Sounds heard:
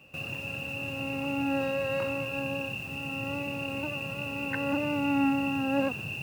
cricket, buzz, insect, wild animals, animal